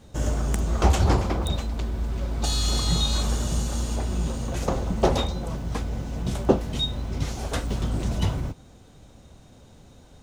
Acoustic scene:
bus